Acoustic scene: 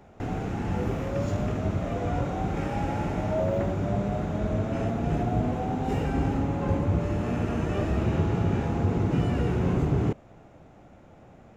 subway